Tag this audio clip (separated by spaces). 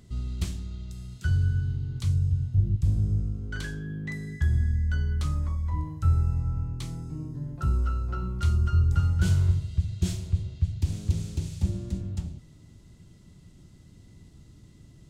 game videogamemusic Jazz jazzy music